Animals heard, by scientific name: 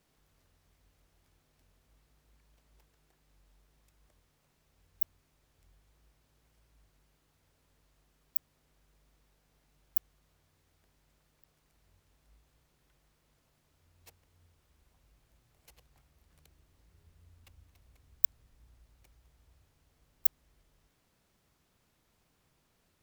Leptophyes laticauda